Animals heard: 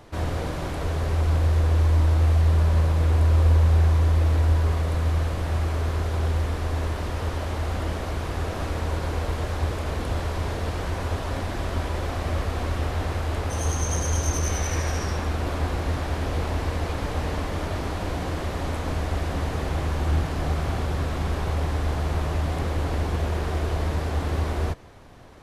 Downy Woodpecker